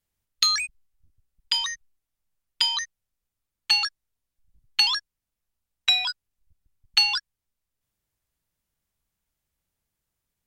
8bit110bpm-16
The 8 Bit Gamer collection is a fun chip tune like collection of comptuer generated sound organized into loops
loop, 8bit